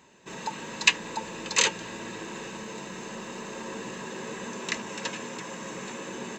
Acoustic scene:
car